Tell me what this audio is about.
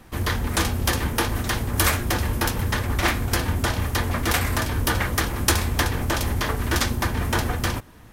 My dryer making rhythm :p
Rhythm, Dryer